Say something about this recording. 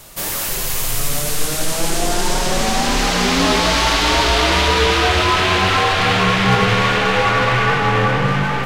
long rise
techno, noise